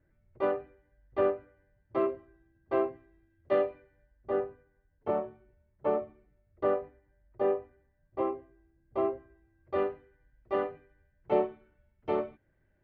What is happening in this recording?
zulu 77 G PIANO 1
Roots rasta reggae